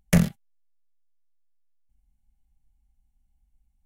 some processed drum